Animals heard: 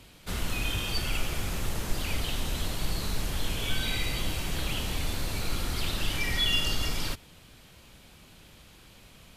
Eastern Wood pewee, Ovenbird, Pine Warbler, Red-eyed Vireo, Wood Thrush